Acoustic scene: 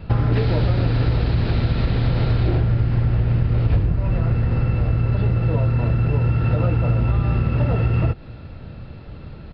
subway